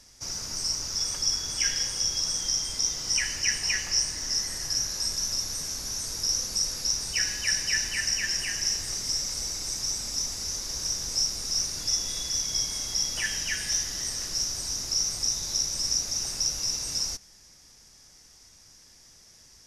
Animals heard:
Amazonian Barred-Woodcreeper, Amazonian Grosbeak, Black-faced Antthrush, Lemon-throated Barbet, Solitary Black Cacique, Thrush-like Wren, unidentified bird